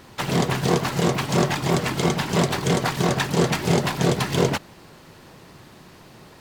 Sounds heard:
engine